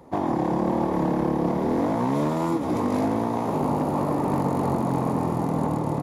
motorcycle dirt bike motocross onboard idle start accelerate fast
start, onboard, accelerate, idle, fast, dirt, motorcycle, bike, motocross